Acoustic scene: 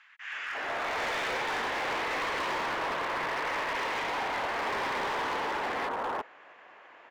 street